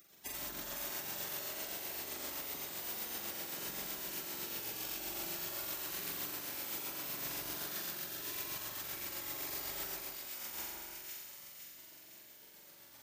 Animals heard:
Hawaii Amakihi